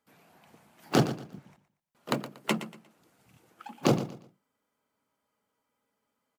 Opening and closing a car door
Opening and closing the passenger-side door of a 2007 Toyota Camry.
Camry, close, closing, door, opening